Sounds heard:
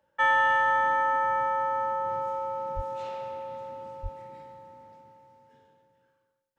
church bell, percussion, musical instrument, music, bell